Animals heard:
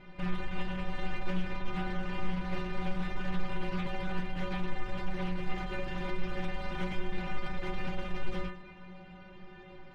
Golden-crowned Kinglet, Magnolia Warbler